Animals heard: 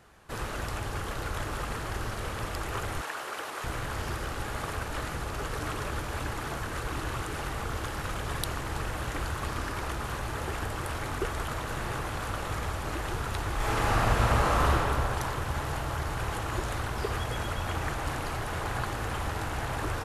Song Sparrow